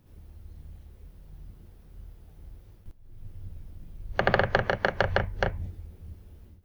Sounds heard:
bird, wild animals, animal